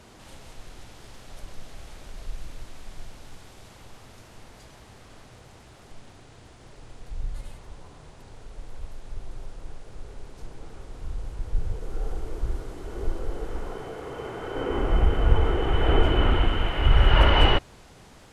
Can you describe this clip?
F-18 hornet pass 01
3 F-18 SuperHornets did a series of flyby's directly over my neighborhood on Nov 12th 2011. I caught sound of the last 2 fly-overs with my Zoom H4
F-18, Fighter, Fly-by, Jet